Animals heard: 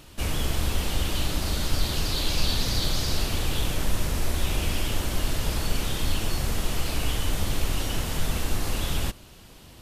Black-throated Green Warbler, Ovenbird, Red-eyed Vireo